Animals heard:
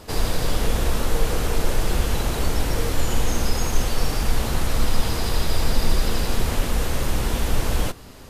Brown Creeper, Dark-eyed Junco